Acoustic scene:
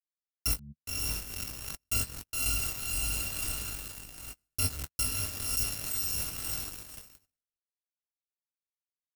kitchen